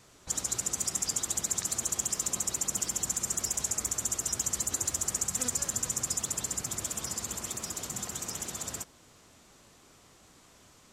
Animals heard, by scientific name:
Tettigettalna argentata